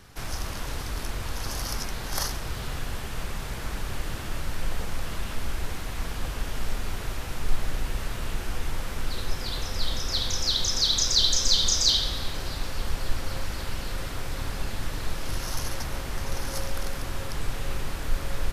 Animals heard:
Ovenbird